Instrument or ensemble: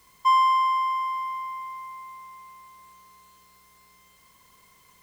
piano